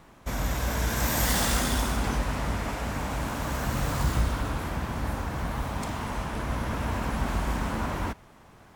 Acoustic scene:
street